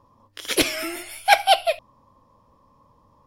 A witchy laugh.